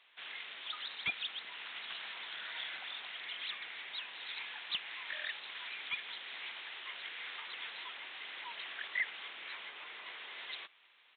black winged stilts calls and chirps from other birds